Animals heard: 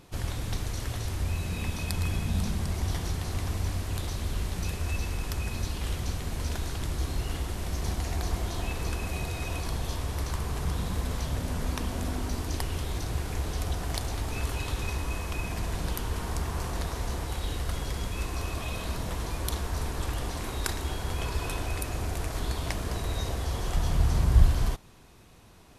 Black-capped Chickadee, Tufted Titmouse, unidentified bird